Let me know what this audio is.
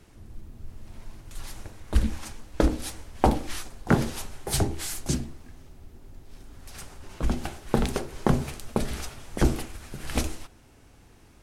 sfx flipflops auf parkett 01
Walking with flipflops on wooden floor
running, walking, steps